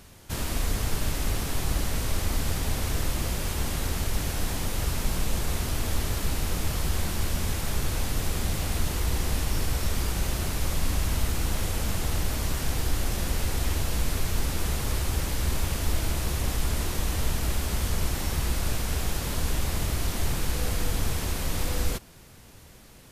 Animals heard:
Black-throated Green Warbler